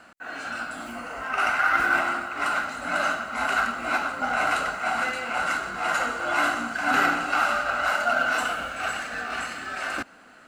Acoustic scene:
cafe